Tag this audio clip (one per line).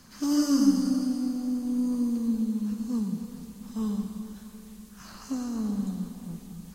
Sound-Effect
Soundscape
Still